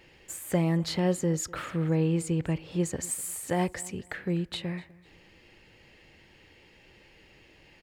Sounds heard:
human voice